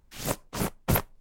Cloth, Bedding, brush, sweep, back and forth-007
The sound of a hand brushing back and forth on a sheet or blanket
bedding, brush, cloth, sweep